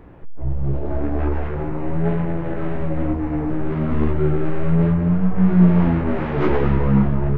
A poor recreating of the Legend of Zelda zombie noise.